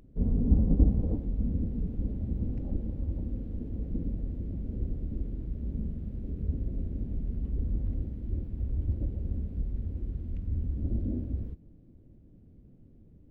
4-Channel surround (IRT-cross/25cm) record of a lightning and rolling thunder with (nearly) no rain.
The spatial impression is best if headphones are used.
CH1 = FL
CH2 = FR
CH3 = RL
CH4 = RR
Another very popular thunder clap maybe also interesting:
The Download-file is a PolyWAV.
If you need to split the file (e.g. to make a stereo file), you can use the easy to use
from Sound Devices for example.
360-degree, 4-Channel, ATMO, Field-recording, High-Quality, HQ, IRT-cross, Nature, Rode-NT1-A, Surround, THUNDER, Thunder-without-Rain